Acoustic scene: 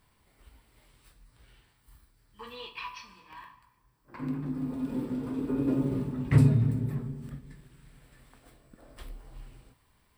elevator